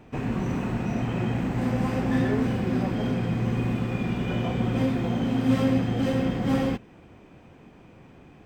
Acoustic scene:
subway